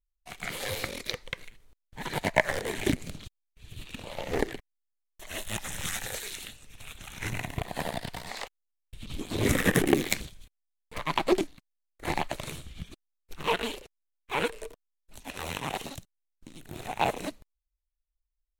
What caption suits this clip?
Balloon-stretches-vocal
The stretching and bending rubber has an oddly vocal quality to it, I think, but could be used in lots of ways. With the high-res, it stretches and pitch shifts well. Recorded with a Rode NT-3 microphone.
vocal, monster, balloon, rubber, plastic, stretching